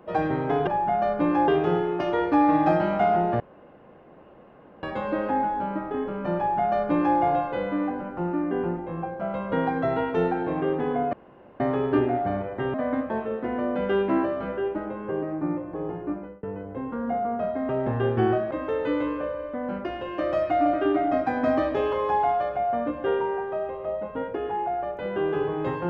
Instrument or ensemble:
solo piano